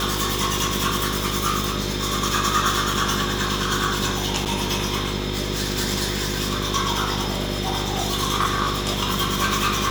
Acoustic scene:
restroom